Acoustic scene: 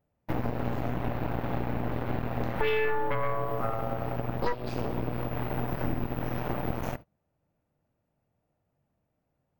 elevator